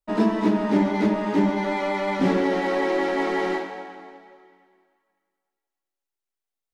A sad jingle, that indicates you lost something, e.g. a game.
game-over, lost, sad, jingle